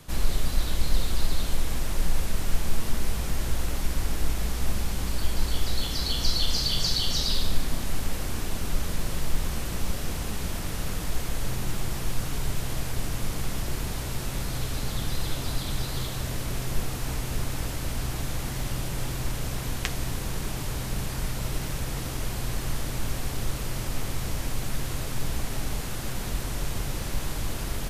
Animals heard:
Ovenbird